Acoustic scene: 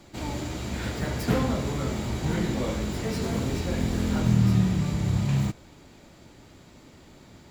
cafe